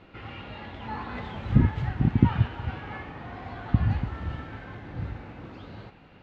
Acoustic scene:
park